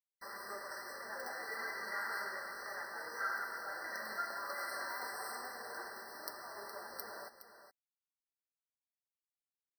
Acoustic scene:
subway station